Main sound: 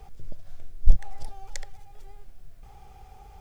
mosquito